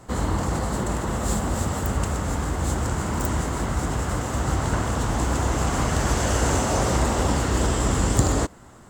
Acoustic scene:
street